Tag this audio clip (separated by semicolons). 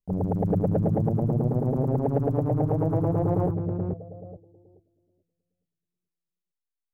For; popular; Description; trap; Please; example; Your; should; sound-effect; multi-word; dashes; have; tags; tag; DescriptionName; a; dubstep; least; Effect; join; Siren; field-recording; Dub; 3